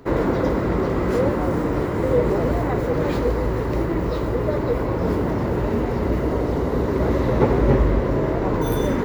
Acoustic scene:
residential area